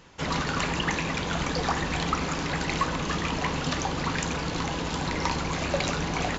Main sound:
pump